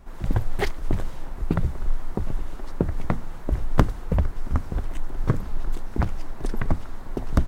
Sound Walk - Walking over Wood Bridge
Footsteps walking over a wooden bridge